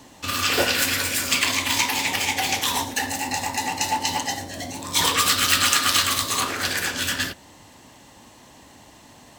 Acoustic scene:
restroom